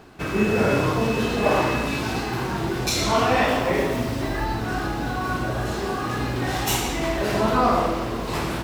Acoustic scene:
cafe